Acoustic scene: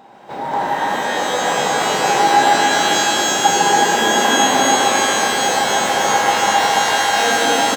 crowded indoor